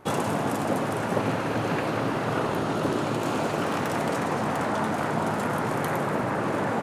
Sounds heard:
traffic noise and roadway noise, motor vehicle (road), vehicle